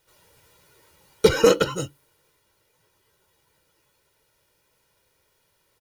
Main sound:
cough